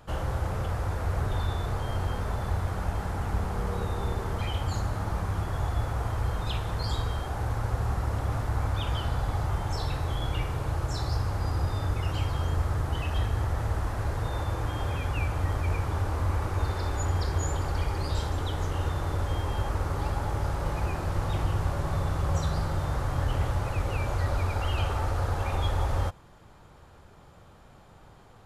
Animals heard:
Baltimore Oriole, Black-capped Chickadee, Brown-headed Cowbird, Gray Catbird, Song Sparrow